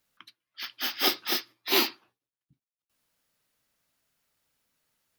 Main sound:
sniff